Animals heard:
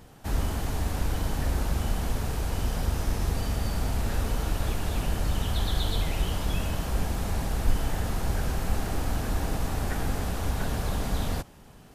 Black-throated Green Warbler, Ovenbird, Purple Finch, Unknown